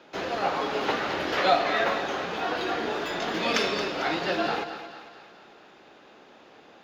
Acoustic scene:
crowded indoor